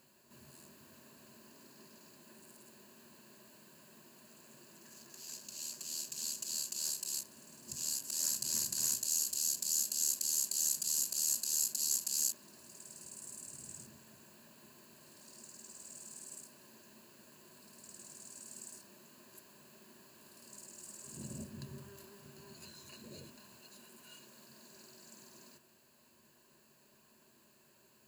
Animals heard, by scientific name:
Chorthippus mollis